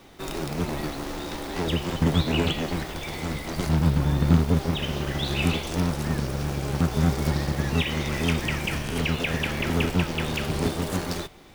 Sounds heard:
insect, wild animals, animal